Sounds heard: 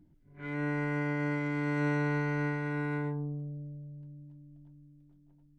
bowed string instrument, musical instrument, music